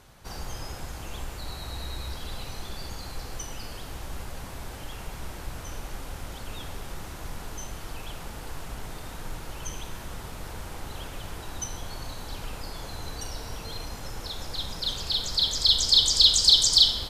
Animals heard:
Ovenbird, Red-eyed Vireo, Rose-breasted Grosbeak, Winter Wren